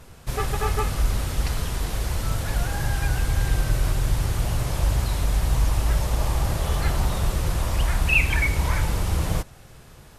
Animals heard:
Common Bulbul